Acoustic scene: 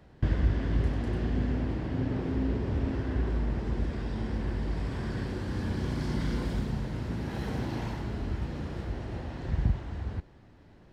residential area